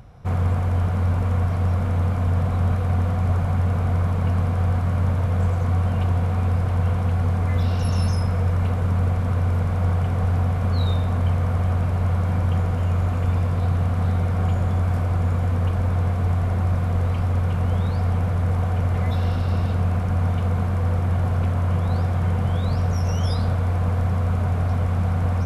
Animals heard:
Northern Cardinal, Red-winged Blackbird